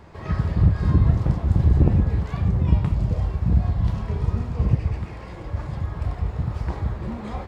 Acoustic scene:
residential area